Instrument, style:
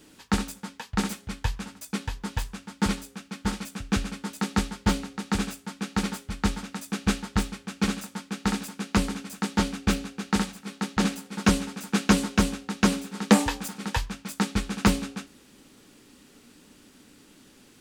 drum kit, latin